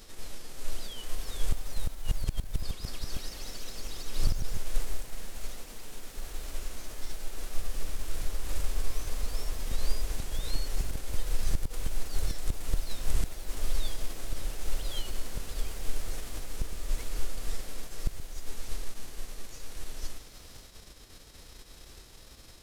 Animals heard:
Hawaii Amakihi